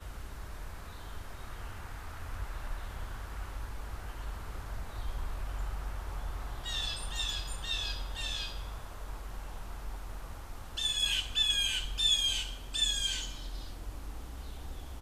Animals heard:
Black-capped Chickadee, Blue Jay, Blue-headed Vireo